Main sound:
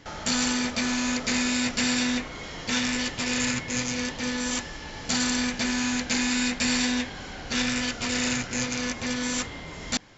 slide rail